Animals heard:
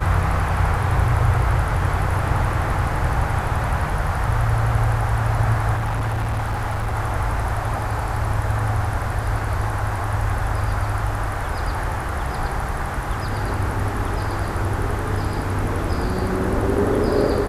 American Goldfinch